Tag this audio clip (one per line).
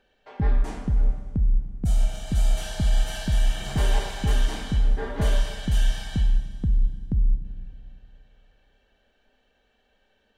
echo
techno-kick
drummed
room
drummer
roomy
minimal-techno
drums
house
minimal
techno
roomy-drums